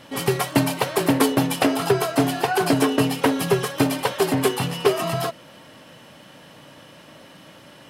traditional moroccan music
Young guys performing traditional songs on roof-terras in Morocco, in a surf town near the beach
eastern, folk, folklore, improvisation, moroccan, music, performance, traditional